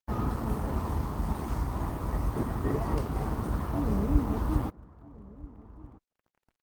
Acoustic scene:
park